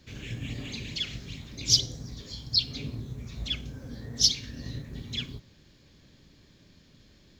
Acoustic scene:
park